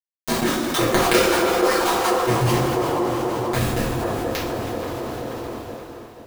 This one is a combination of the plastic soda straw sounds rubbing through the lid of a plastic cup, and some of my vocalizations. Again, it all gets the Audacity pitch-lowering and gverb treatment.
snarl, monster, howl, growl, scream, roar